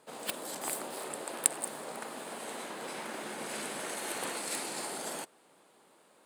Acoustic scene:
residential area